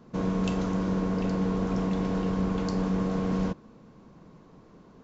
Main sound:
pump